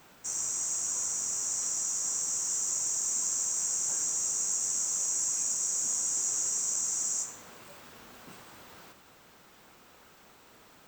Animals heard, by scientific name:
Tibicina haematodes